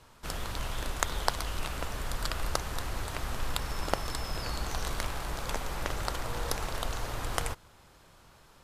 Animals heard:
Black-throated Green Warbler, Scarlet Tanager